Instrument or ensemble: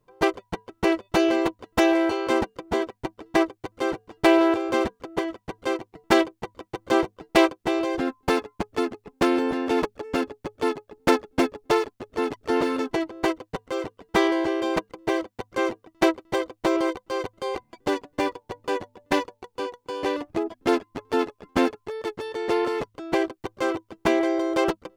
acoustic guitar